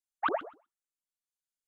Beep created in Logic Pro, has a bit of a 'plastic' or 'rubber' feel to it.
short, beeps, sfx, gamesounds, sound-design, sounddesign